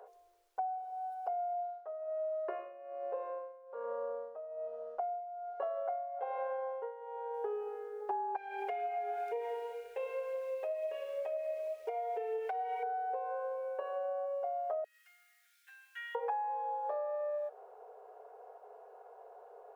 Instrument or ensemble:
solo piano